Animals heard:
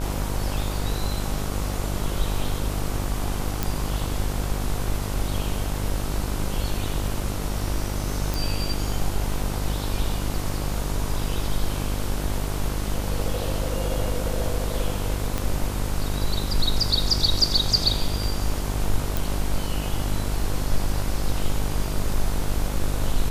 Black-throated Green Warbler, Eastern Wood pewee, Ovenbird, Red-eyed Vireo